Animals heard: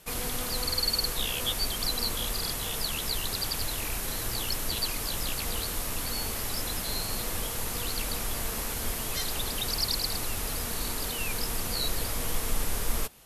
Eurasian Skylark, Hawaii Amakihi